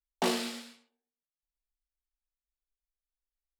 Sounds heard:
snare drum, drum, percussion, musical instrument, music